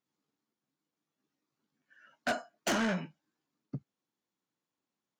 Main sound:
throat clearing